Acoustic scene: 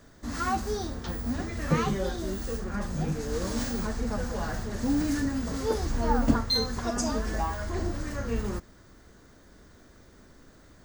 bus